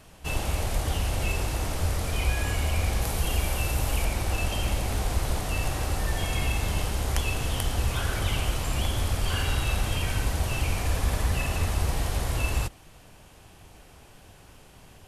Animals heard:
Scarlet Tanager, Wood Thrush, unidentified bird